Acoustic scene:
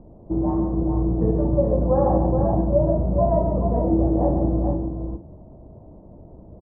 subway